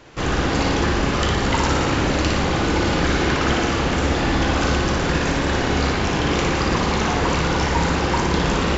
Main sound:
pump